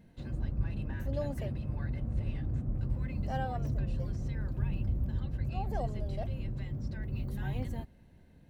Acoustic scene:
car